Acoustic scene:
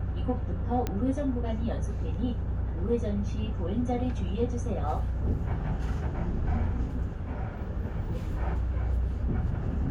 bus